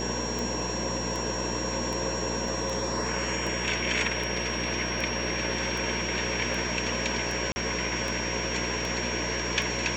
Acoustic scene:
car